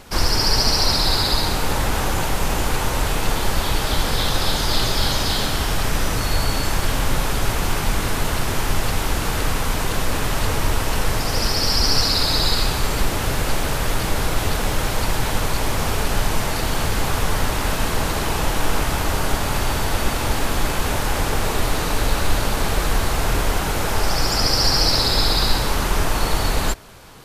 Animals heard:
Black-throated Green Warbler, Dark-eyed Junco, Ovenbird, Pine Warbler